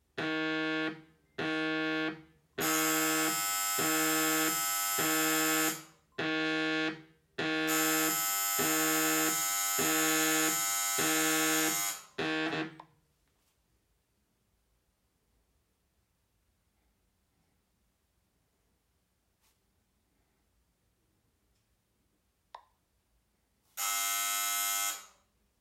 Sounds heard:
bell ringing, phone ringing